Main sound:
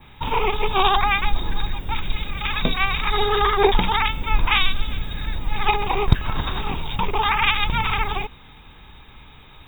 mosquito